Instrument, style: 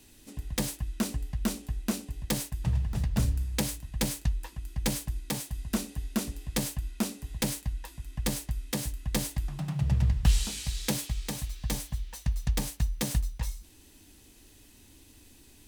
drum kit, punk